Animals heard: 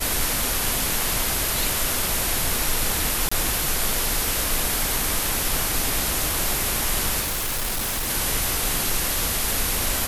Hawaii Amakihi